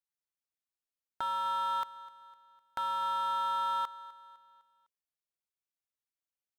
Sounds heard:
telephone, alarm